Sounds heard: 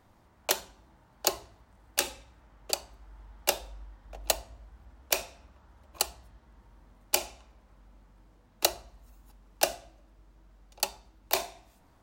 light switch